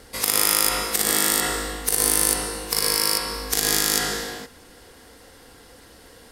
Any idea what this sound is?
random11 - electricity
buzz, electricity, random, raw, voltage